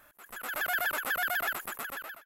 I made this sound in a freeware VSTI(called fauna), and applied a little reverb.
alien, animal, animals, creature, critter, space, synth, synthesized